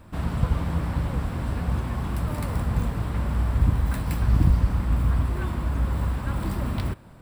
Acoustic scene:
residential area